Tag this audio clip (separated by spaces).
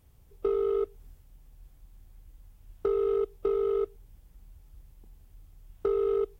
phone ringing